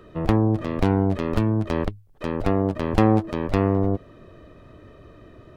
Nylon pick, nylon strings, silent acoustic guitar from yamaha, slight muting, 110bpm, no processing.
Yamaha SLG130NW -> PlanetWaves cable -> focusrite saffire pro 14 (Instr input) -> Logic Pro X.
acoustic, classical, clean, nylon, unprocessed